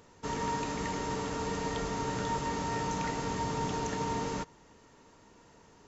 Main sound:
pump